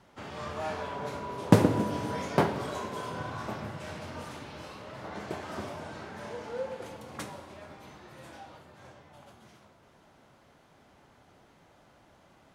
Skeeball played at the Silver Ball Museum, Asbury Park, New Jersey, Jersey Shore, USA
Sony PCM-D50